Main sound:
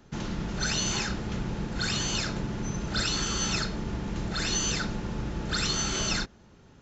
slide rail